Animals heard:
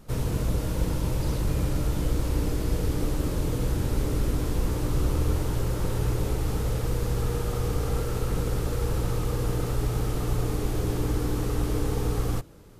Hermit Thrush, Magnolia Warbler